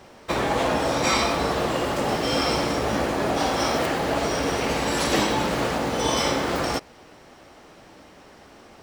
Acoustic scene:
restaurant